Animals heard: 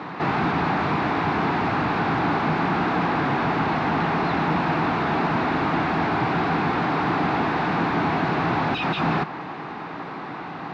Gray-crowned Rosy-Finch